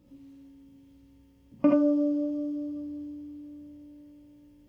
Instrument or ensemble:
electric guitar